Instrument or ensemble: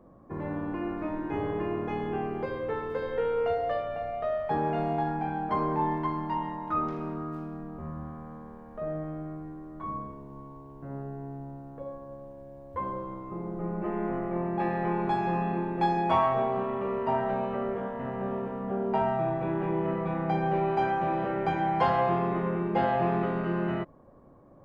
solo piano